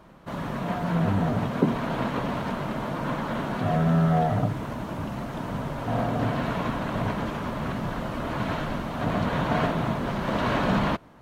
Arizona Regen Leinenknarren
Shot in the bunk of a motorboat at night in the rain. The rain rushes, the ropes creak, the boat hits the jetty once
boat, bunk, rope, rain, field-recording, water